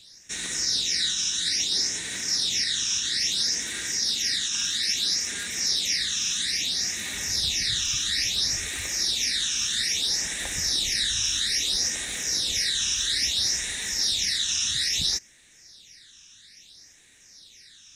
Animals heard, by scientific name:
Psaltoda moerens